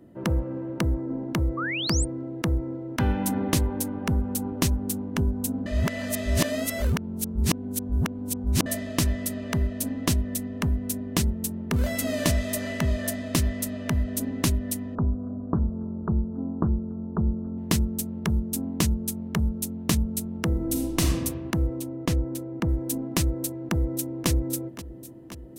ARTE ELECTRONICO -110 LOOP
synths: Ableton live,komtakt,Silenth1,Reason-
club, bass, electro, house, techno, dance, original, track, electronic, bounce, effect, loop, rave, piano, sound, trance, voice, ambient, music